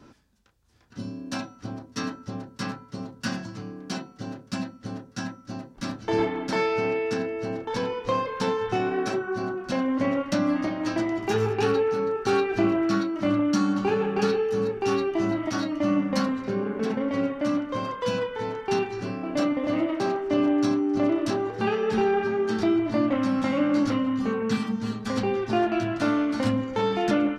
It`s simple swing melody, where i played on acoustic guitar and semi-holow electric guitar. Made like home performance, almost in live :)
tempo = 93bmp.
key\tonality = D.
Moderato_ ))
acoustic, archtop-guitar, electric-guitar, Experimental, guitar, home-performance, instrumental, jazz, music, performance, swing